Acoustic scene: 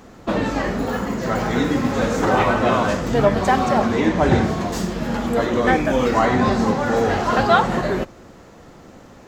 crowded indoor